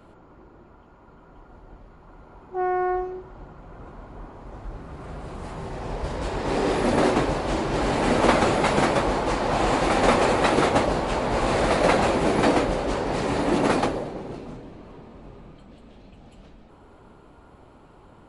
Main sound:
train